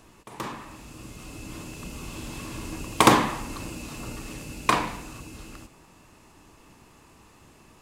I use a computer mouse and drag it and drop it on a desk.
computer, mouse, MTC500-M002-s13